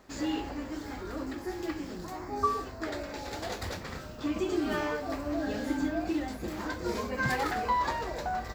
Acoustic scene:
crowded indoor